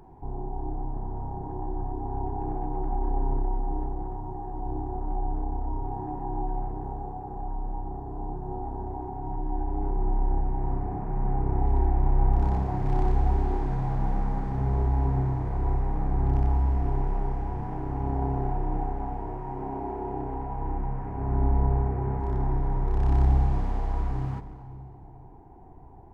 archi soundscape doom2
Created using lots of reverb (Arts Acoustic Reverb) and heavy distortion (various DaevlMakr plugins). The source signal is a synth pad of some type.